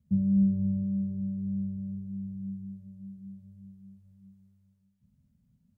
short piece of a synth testing session, I like it.